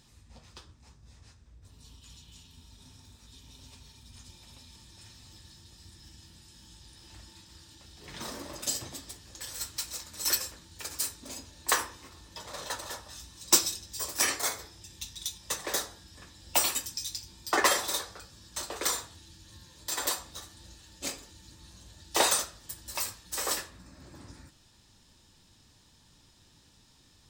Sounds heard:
cutlery dishes, footsteps, running water, wardrobe drawer open close